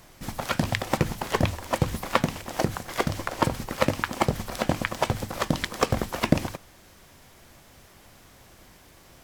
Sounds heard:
run